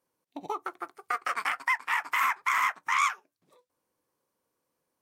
DJ Carl West giving us his best monkey impersonation. Captured with a Lawson L251 through Millennia Media Origin preamp.